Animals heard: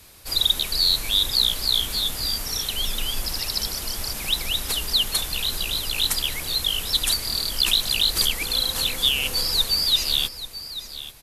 Eurasian Skylark, Japanese Bush Warbler